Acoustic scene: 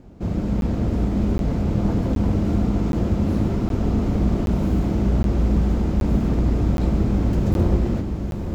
subway